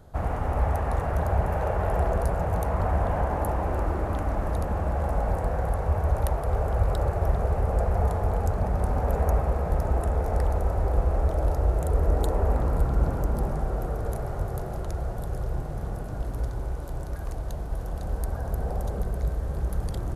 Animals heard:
Canada Goose